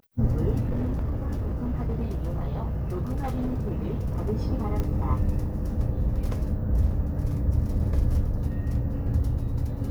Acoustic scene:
bus